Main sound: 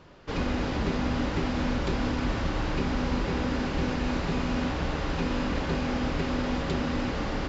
slide rail